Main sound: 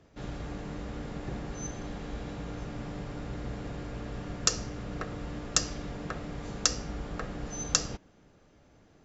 valve